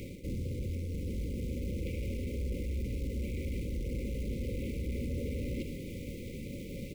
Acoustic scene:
residential area